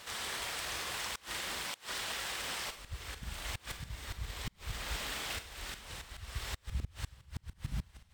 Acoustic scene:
park